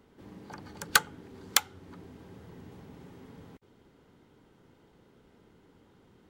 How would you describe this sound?
light on-pull string click
turning on a light with a pull string switch
click, light-switch, pull-string